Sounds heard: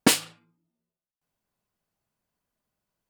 snare drum, drum, percussion, musical instrument, music